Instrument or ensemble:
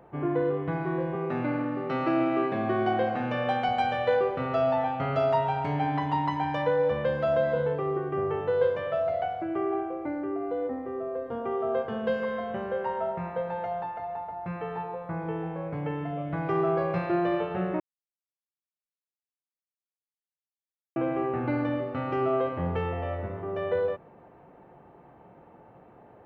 solo piano